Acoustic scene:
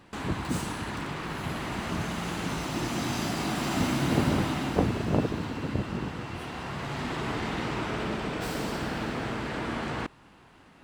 street